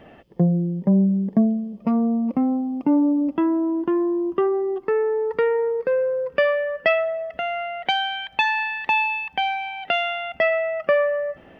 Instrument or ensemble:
electric guitar